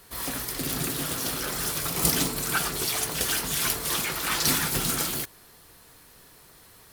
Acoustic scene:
kitchen